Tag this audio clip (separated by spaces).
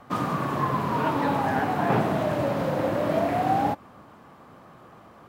siren silence city night field-recording